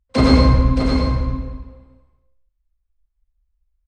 Short win result simple sound
animation, cinematic, end, fanfare, film, game, lose, movie, win, wrong